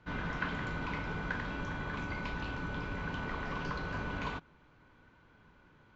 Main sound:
pump